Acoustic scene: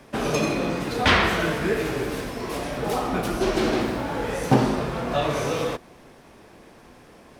cafe